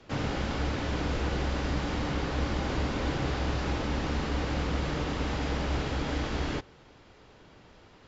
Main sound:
fan